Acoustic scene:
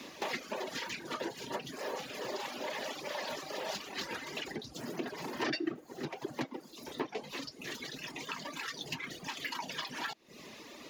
kitchen